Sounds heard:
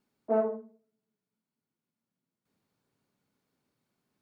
brass instrument, musical instrument, music